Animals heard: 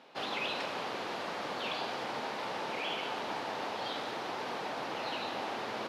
Common Yellowthroat